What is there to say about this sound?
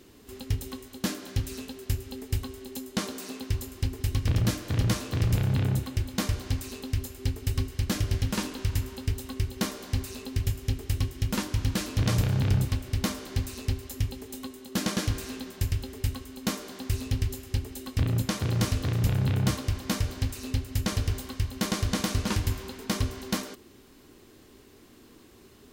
Creepy, secret agent-ish loop. Loop was created by me with nothing but sequenced instruments within Logic Pro X.
dark, loop, creepy, sneaky, music, loops, agent, epic, secret